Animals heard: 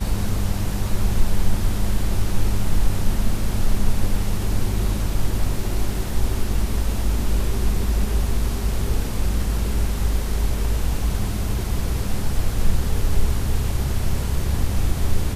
Hermit Thrush